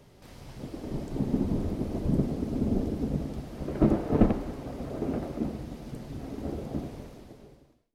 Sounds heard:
rain, water